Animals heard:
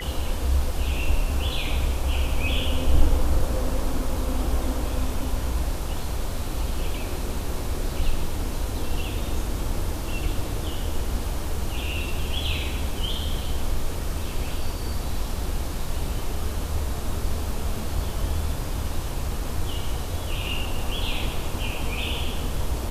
Black-throated Green Warbler, Eastern Wood pewee, Red-eyed Vireo, Scarlet Tanager